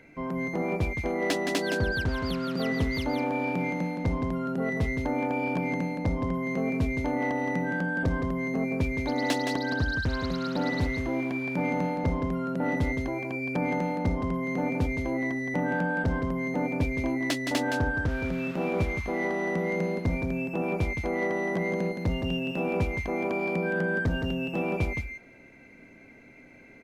Garageband-made music. Cheerful, relaxing. Great background for games, videos, animations, etc.
cheerful, peaceful, pastoral, relaxing, flute, chirping-birds, song, piano, stardew-valley, atmosphere, garageband, calming, animal-crossing, game-ambience, video-game-music, cottagecore, music